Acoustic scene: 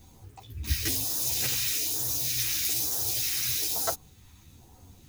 kitchen